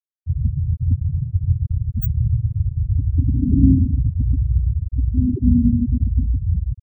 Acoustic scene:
bus